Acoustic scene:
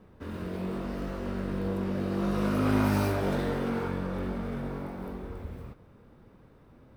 residential area